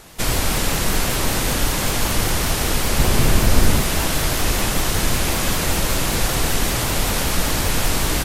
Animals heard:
Red-breasted Nuthatch